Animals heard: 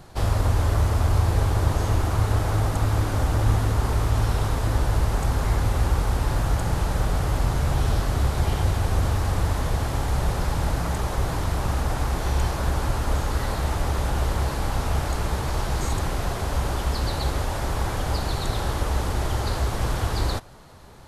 American Goldfinch